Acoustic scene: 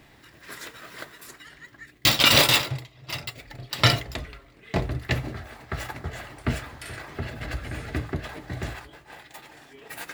kitchen